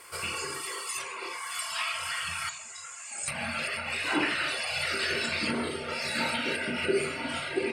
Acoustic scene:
restroom